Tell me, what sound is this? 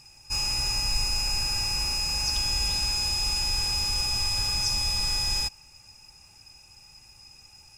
Summer afternoon, 3:30pm, recording of a walk in a Eucalypt forest (River Red Gum) 'Island Sanctuary' between town centre of Deniliquin (Riverina District, New South Wales, Australia) and Edward River. Can hear twittering bird noises of Blue Wrens and other small birds, whispery shrill of cicadas, 'doodli-oop' call of Peaceful Dove and background hum mixture of bees in trees, country town ambient noise and probably some recording sound. The Island Sanctuary is also a roosting site for galahs and corellas but they can't be heard in this recording - probably a bit too early.
afternoon, australia, birds, bluewren, cicadas, country, deniliquin, dove, eucalypt, forest, peacefuldove, sanctuary